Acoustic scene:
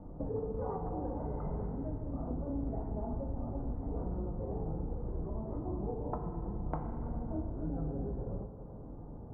restaurant